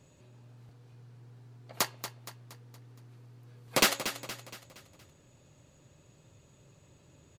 Drawer Tabs
the tabs that hold paper currency in a cash register's drawer, being flicked down into empty slots.
foley, tabs